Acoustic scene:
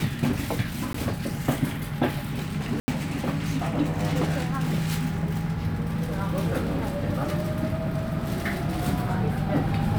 bus